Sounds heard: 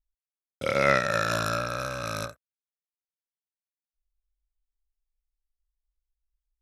burping and eructation